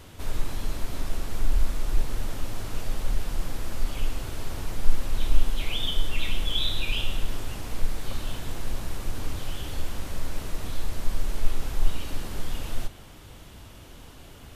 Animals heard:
Blue-headed Vireo, Eastern Wood pewee, Scarlet Tanager